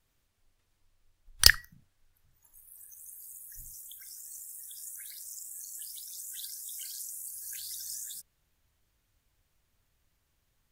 Sounds of an alka-seltzer (or other frizzing product) dropped in a glass of water and fizzling. Sound recorded with a Shure CM52 microphone and an iTrack Solo USB interface.